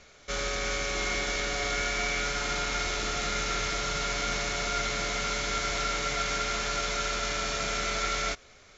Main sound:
pump